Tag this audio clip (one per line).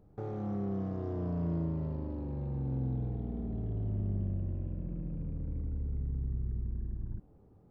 violin
string